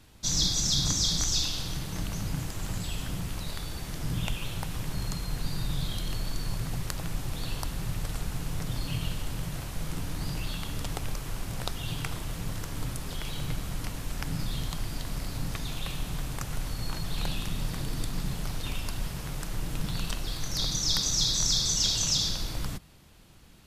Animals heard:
Black-capped Chickadee, Blackburnian Warbler, Eastern Wood pewee, Ovenbird, Red-eyed Vireo